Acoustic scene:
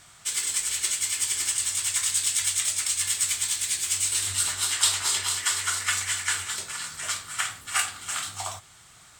restroom